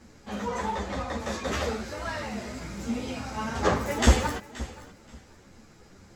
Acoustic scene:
cafe